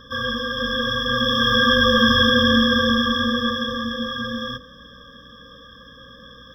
Synthetic ambiance reminiscent of planetary weirdness sounds from Star Trek, though it is not intended to emulate those. I can imagine this being used as just one component (drone) of any other-worldly situation. Just add the sonic sprinkles of your choice. All components of this sample were created mathematically in Cool Edit Pro.